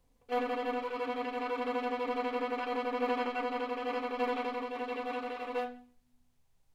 violin tremolo B2
tremolo, violin